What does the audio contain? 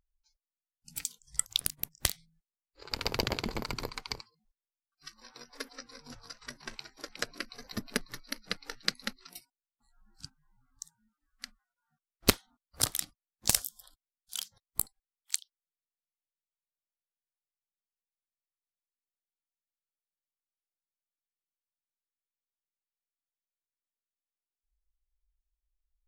A foil/plastic packet of ibuprofen being shaken, popped, tapped, scraped and crumpled.
Microphone: Zoom H2